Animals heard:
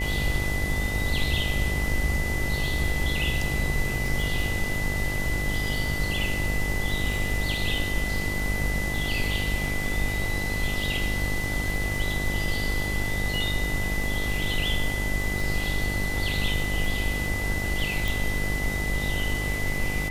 Eastern Wood pewee, Red-eyed Vireo